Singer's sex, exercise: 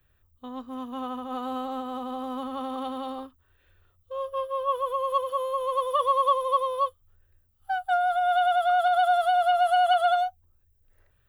female, long tones